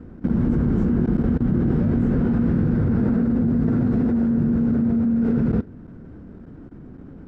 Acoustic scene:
subway